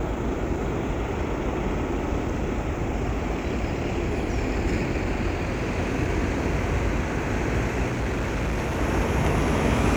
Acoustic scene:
street